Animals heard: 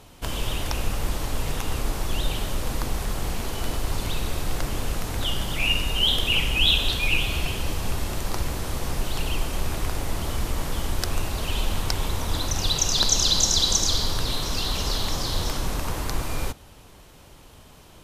Ovenbird, Red-eyed Vireo, Scarlet Tanager